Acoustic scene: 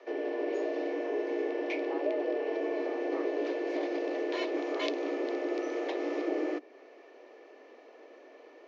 subway